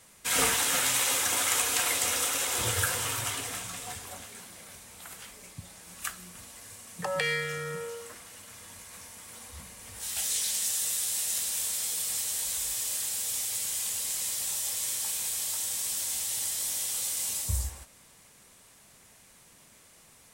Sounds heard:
phone ringing, running water, toilet flushing